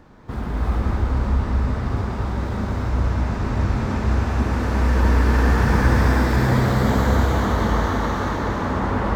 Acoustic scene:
street